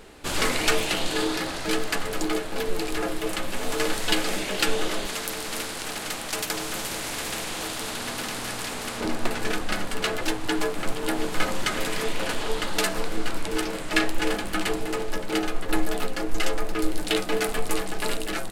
rain through rainwater down pipe. Tbilisi, Georgia Tascam DR-40x
water, city, ambient, pipe, rain, down-pipe, field-recording, rainwater